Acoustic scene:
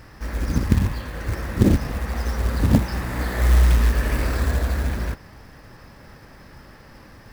residential area